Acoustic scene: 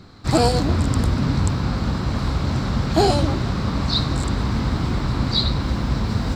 residential area